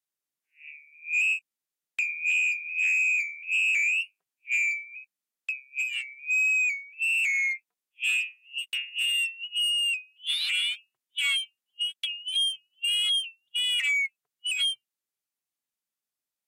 Third Bird Synth 03
Alien birds warbling.